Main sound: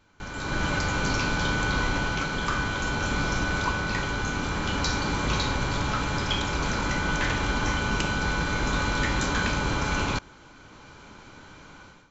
pump